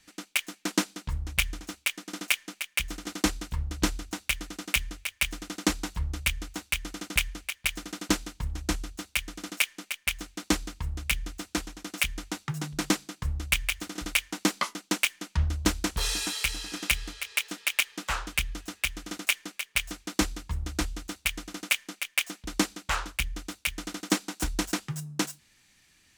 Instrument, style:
drum kit, neworleans